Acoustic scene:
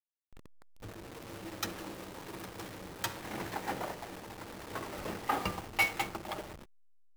kitchen